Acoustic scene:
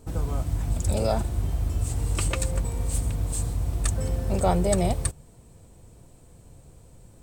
car